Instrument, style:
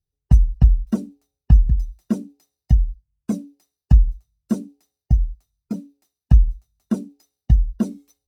drum kit, rock